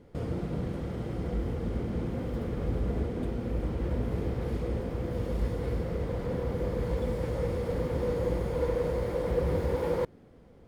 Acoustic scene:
subway